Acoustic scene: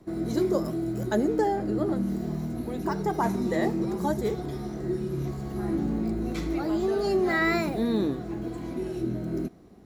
restaurant